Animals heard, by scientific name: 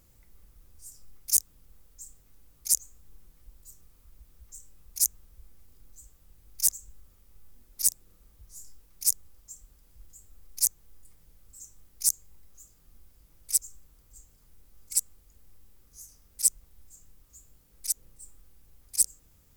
Eupholidoptera garganica